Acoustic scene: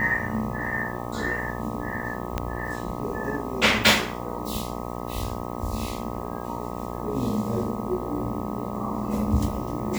restroom